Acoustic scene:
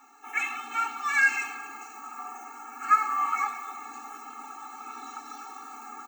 park